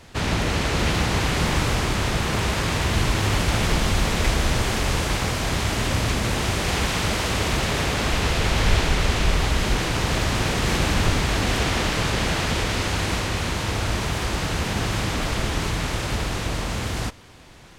strong wind and that helicopter
The "strong wind" recording turned out to be one of a helicopter flying over. Sennheiser MKH60 microphones, Wendt X2 preamp into PCM-D50.